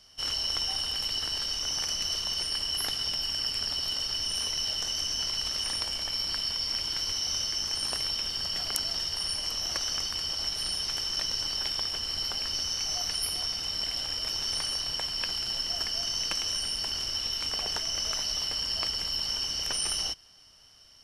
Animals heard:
White-eared Ground-Sparrow